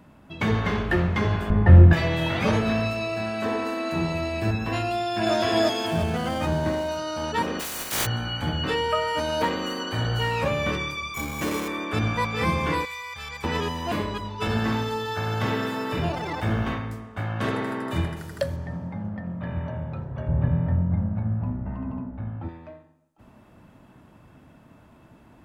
Passion Tango with fascinating rhythm and a strong character.
It will be good for films, advertisings, multimedia projects, podcasts.
Thank you for listening
Thank you for your support!
My Life Is Music
love, energetic, accordion, dance, latin, piano, tango